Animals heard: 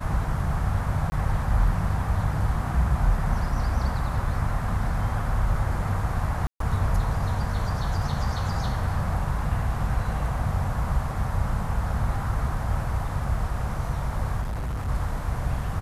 Ovenbird, Yellow Warbler